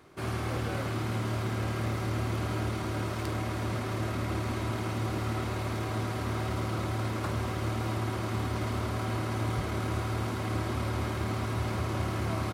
auto Prius ext engine pull up idle stop long shut off start pull away slow various pieces
auto, away, engine, ext, idle, long, off, Prius, pull, shut, slow, start, stop, up